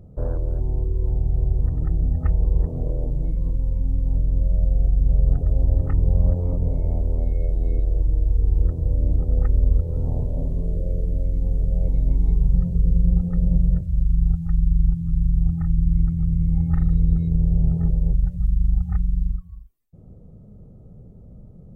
Subterranian Raw 2017
For me, this conjures an almost malevolent prehistoric setting. As if one suddenly chances upon a window in time and scans a dark, sulphorus volcanic landscape, complete with lava pit noises.
It's actually a slow speed reversed guitar from a heavily re-used reel-to-reel tape from 1984.